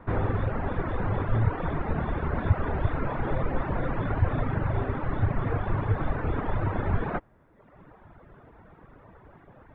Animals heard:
Chestnut-capped Brushfinch